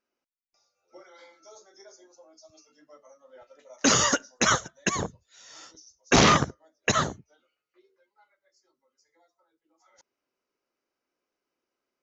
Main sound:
cough